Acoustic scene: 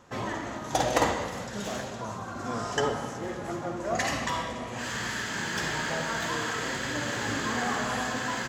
cafe